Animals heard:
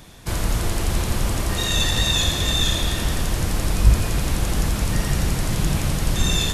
Blue Jay